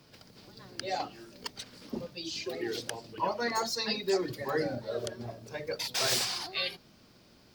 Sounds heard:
male speech and man speaking, female speech and woman speaking, chatter, conversation, speech, human voice, human group actions